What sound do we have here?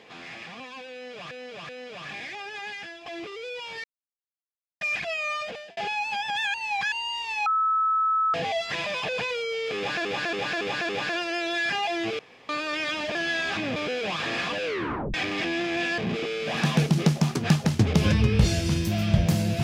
Backward Guitar Riff 1
1973 Fender Stratocaster guitar recorded thru 1972 Marshall Plexi head mic'd with a Sennheiser 421 through a Spectra Sonics 110 Mic Pre compressed with Urei LA-3 and recorded on a 2" Analog 3M 24-track recorder at 30IPS. Artist is Ajax